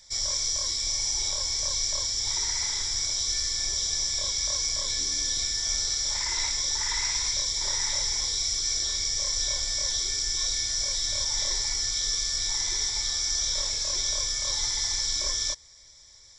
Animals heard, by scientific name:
Boana albopunctata, Boana lundii, Dendropsophus cruzi, Physalaemus marmoratus